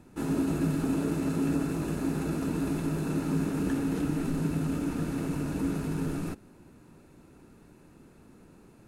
Electric Kettle Boiling
An electric kettle full of water boiling, turning itself off, then cooling.